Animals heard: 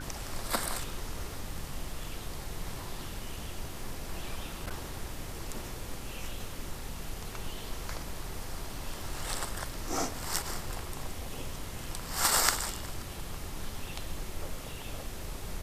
Red-eyed Vireo